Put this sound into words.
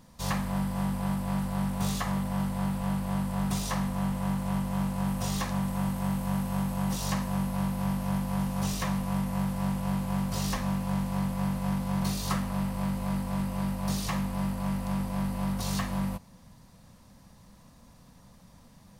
Sound of a digipress machine, which is used to make a Lymphatic drainage massage. It looks like pants which are inflating and deflating. Recorded with Zoom H1 at one massage center in Banska Bystrica (Slovakia) when my girlfriend was having the Lymphatic drainage massage.
50-hz, body, drainage, human, massage